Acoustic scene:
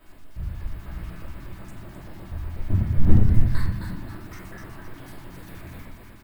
park